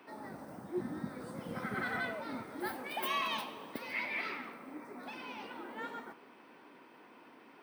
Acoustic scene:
park